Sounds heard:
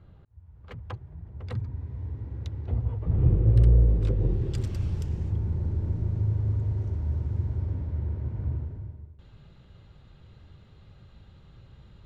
engine, car, motor vehicle (road), vehicle